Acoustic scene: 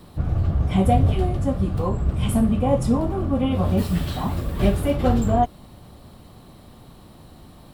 bus